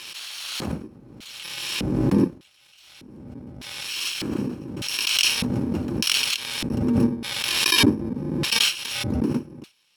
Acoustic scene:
kitchen